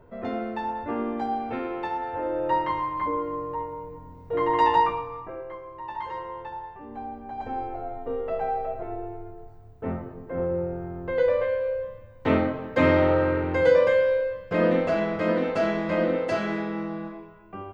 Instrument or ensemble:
solo piano